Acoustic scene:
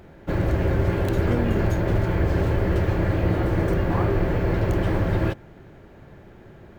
bus